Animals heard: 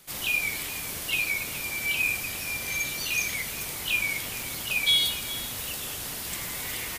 Spotted Morning-Thrush